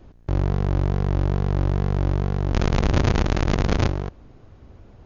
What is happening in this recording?
circuit bent keyboard
circuit, bent